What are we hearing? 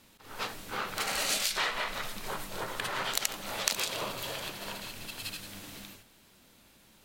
08-2 cat rating in sand
Cat is ratinf in sand. How she can do it ? I dunno
cat, sand